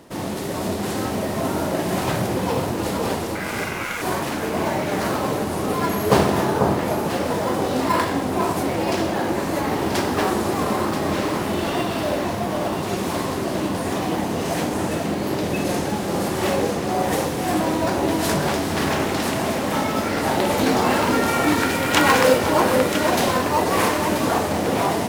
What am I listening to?
People are shopping in a supermarket. You hear plastic bags, the beeping of the cash register, people talking, someone is handling boxes.
Recorded in Köniz, Switzerland at a Migros.